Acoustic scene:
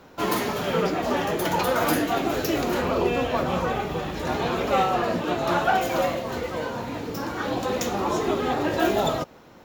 cafe